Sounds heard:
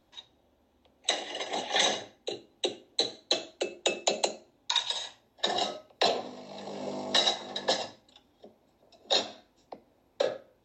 coffee machine, cutlery dishes